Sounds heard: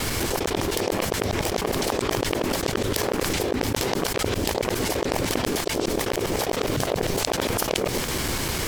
run